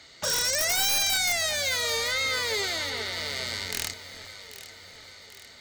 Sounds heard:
squeak, door, domestic sounds and home sounds